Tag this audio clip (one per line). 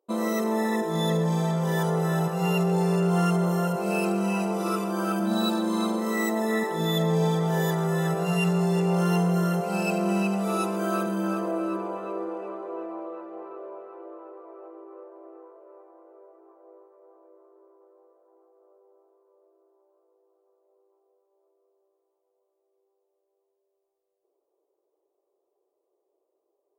82bpm
ambiance
calm
sad
slow
synthesiser
synthesizer